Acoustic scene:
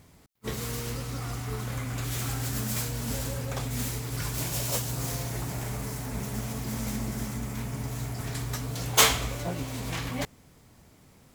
cafe